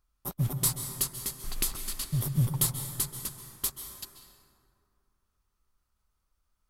Beatbox 01 Loop 07 Complex@120bpm
Beatboxing recorded with a cheap webmic in Ableton Live and edited with Audacity.
The webmic was so noisy and was picking up he sounds from the laptop fan that I decided to use a noise gate.
A fairly complex beatbox rhythm. You will notice that there is a point where the noise gate opened ahead of the beat and some noise passes through. I think that actually adds character to the beat. Of course, you can remove that out with a sound editor, if you don't like it.